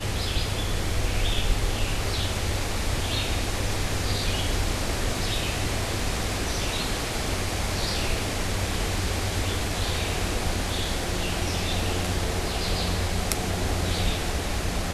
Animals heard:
Red-eyed Vireo